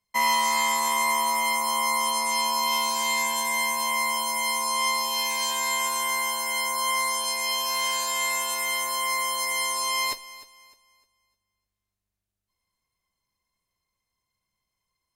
Leading Dirtyness - C6
This is a sample from my Q Rack hardware synth. It is part of the "Q multi 009: Leading Dirtyness" sample pack. The sound is on the key in the name of the file. A hard, harsh lead sound.
lead, multi-sample, electronic